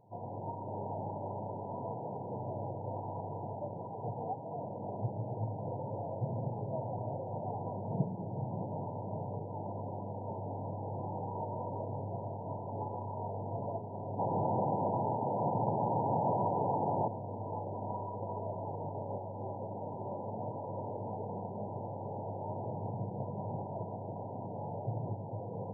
London Bridge - Walking up to Tate Modern
binaural, city, field-recording, london, london-underground, metro, station, train, tube, underground